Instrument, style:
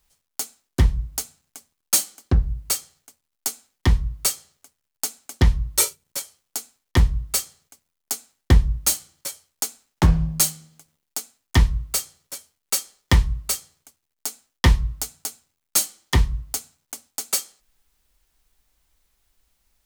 drum kit, reggae